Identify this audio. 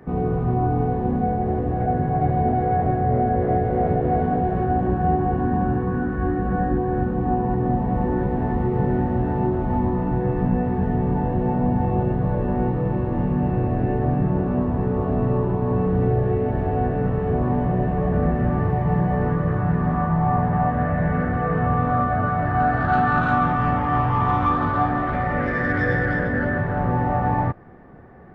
Paul's Extreme Sound Stretch
๐Ÿ…ต๐Ÿ† ๐Ÿ…ด๐Ÿ…ด๐Ÿ†‚๐Ÿ…พ๐Ÿ†„๐Ÿ…ฝ๐Ÿ…ณ.๐Ÿ…พ๐Ÿ† ๐Ÿ…ถ